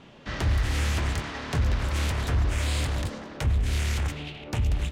Synth Groove 2
Softsynth Polyvoks Station by Syncersoft in action.
atmosphere, cinematic, dark, electronic, music, sci-fi, synth